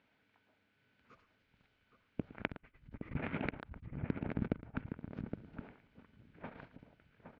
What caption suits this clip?
Making noises with textile. Recorded in XY-Stereo with Rode NT4 in Zoom H4.